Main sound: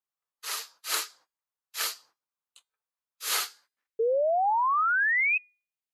sniff